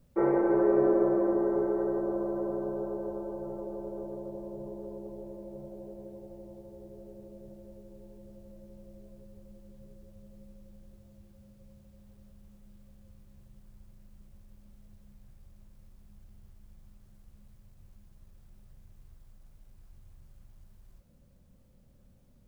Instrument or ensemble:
gong